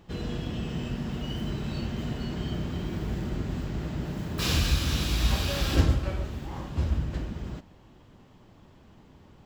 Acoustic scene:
subway